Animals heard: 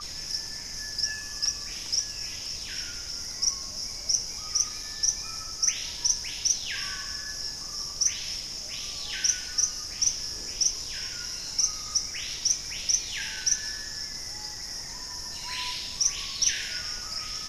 Black-capped Becard, Black-faced Antthrush, Bright-rumped Attila, Dusky-capped Greenlet, Gray Antbird, Screaming Piha